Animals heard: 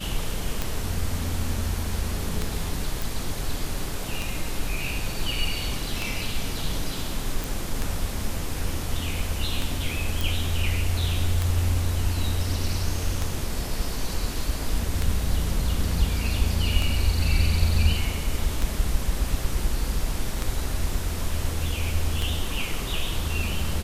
American Robin, Black-throated Blue Warbler, Black-throated Green Warbler, Ovenbird, Pine Warbler, Scarlet Tanager